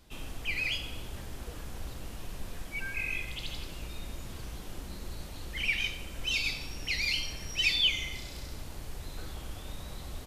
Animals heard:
American Robin, Black-throated Green Warbler, Eastern Wood pewee, Ovenbird, Wood Thrush